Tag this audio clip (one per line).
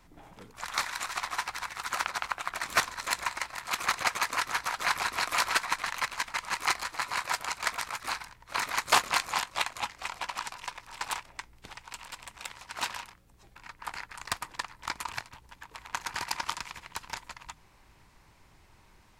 audio-technicaa
cali
diseo-de-medios-interactivos
estudio
revolverdmi